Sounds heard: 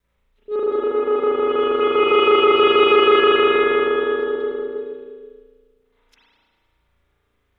wind instrument and woodwind instrument, musical instrument, music